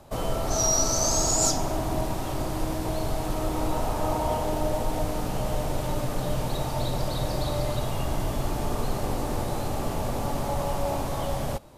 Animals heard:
Barred Owl, Ovenbird